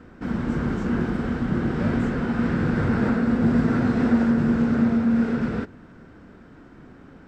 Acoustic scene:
subway